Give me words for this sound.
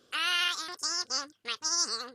minion taunt 2
A taunting voice that sings "I am the Champion, my friend!" but hardly understandable. Too sweet!
fun, voice